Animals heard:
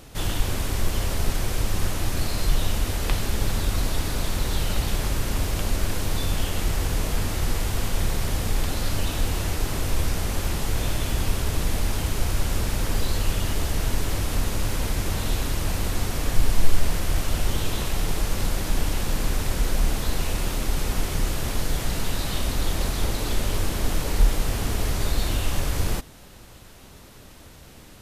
Ovenbird, Red-eyed Vireo